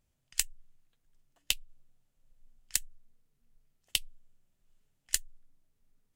noise of a cigarette lighter, recorded using Audiotechnica BP4025, Shure FP24 preamp, PCM-M10 recorder
cigarette, clipper, collection, gas, ignition, lighter, smoking, spark